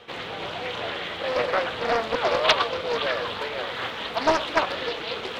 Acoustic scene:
park